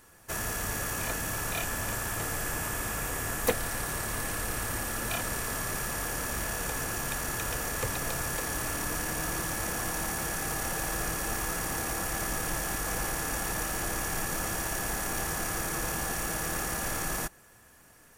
Computer - Laptop - CD - Spin up
Laptop CDROM drive spins up, spins down, resets head, spins up again, and reads disk.
computer, spinup, laptop